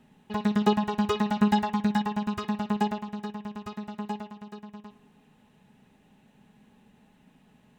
TR LOOP 0202
PSY TRANCE LOOP
trance, loop